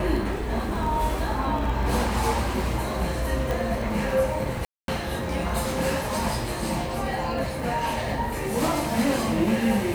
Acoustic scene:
cafe